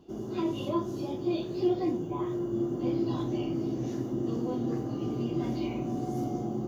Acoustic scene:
bus